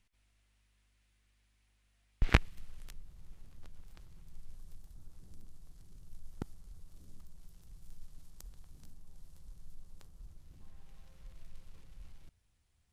Record needle (stylus) lands on the record (LP). A few seconds of rumbles and clicks at the start of a record. Mono.